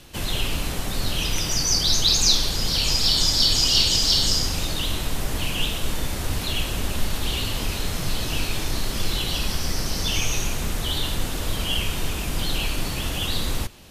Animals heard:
Black-throated Blue Warbler, Chestnut-sided Warbler, Ovenbird, Red-eyed Vireo